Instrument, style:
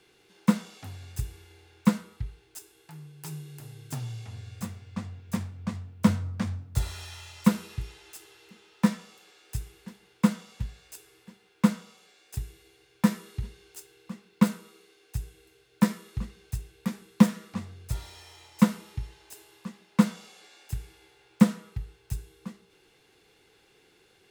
drum kit, rock